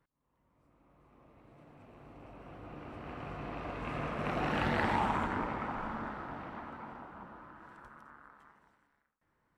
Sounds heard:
car passing by, motor vehicle (road), engine, vehicle, car